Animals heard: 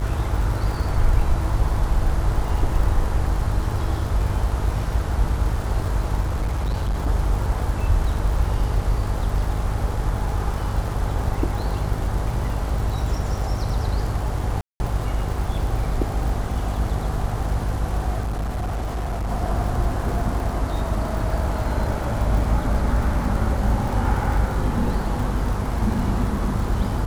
Yellow Warbler